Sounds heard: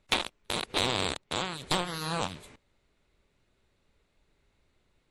fart